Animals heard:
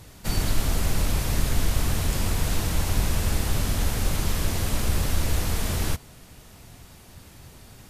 Black-throated Green Warbler